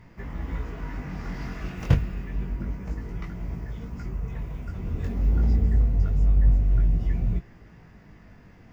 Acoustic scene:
car